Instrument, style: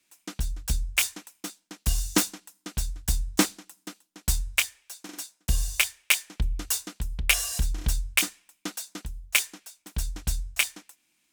drum kit, funk